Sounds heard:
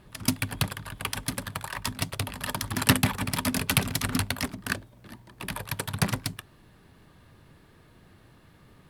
computer keyboard, typing, domestic sounds and home sounds